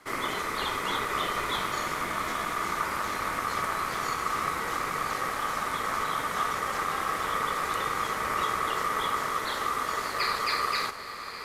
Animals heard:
Yellow-whiskered Greenbul